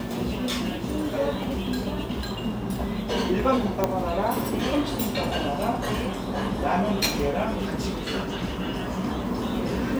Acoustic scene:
restaurant